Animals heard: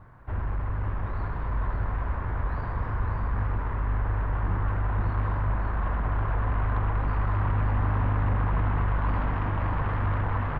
Eastern Phoebe